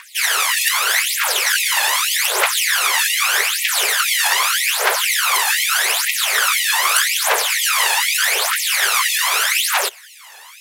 Rain, with some splashing and trickling sounds too. Recorded with 2 devices, an Olympus LS-14 digital handheld, and an Audio-Technica studio mic. The recordings were combined to give a wider stereo effect.